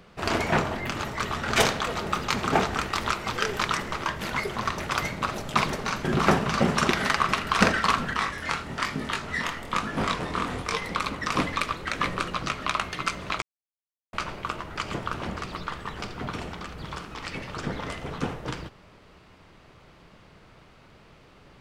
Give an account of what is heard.
Cart passing in the streets of Gheorghieni - Romania, 9 AM with dogs and birds.
Recorded with a Zoom H4.
birds, cart, dogs, horse, morning, romania